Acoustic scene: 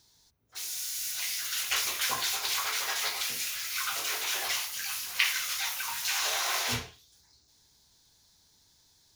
restroom